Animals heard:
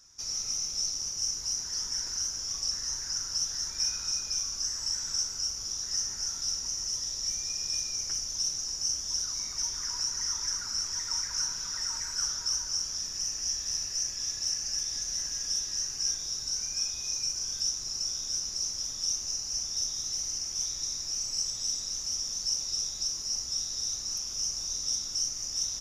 Black-faced Antthrush, Buff-throated Woodcreeper, Dusky-capped Flycatcher, Fasciated Antshrike, Thrush-like Wren, unidentified bird